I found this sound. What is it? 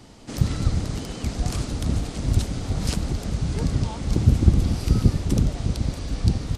newjersey OC bagonbeach11
10th Street beach in Ocean City recorded with DS-40 and edited and Wavoaur. From inside a plastic bag.
ambiance, beach, field-recording, ocean-city